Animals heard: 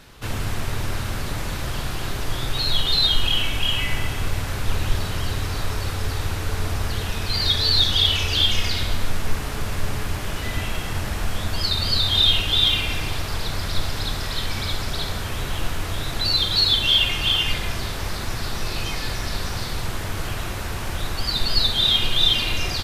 Ovenbird, Red-eyed Vireo, Veery, Wood Thrush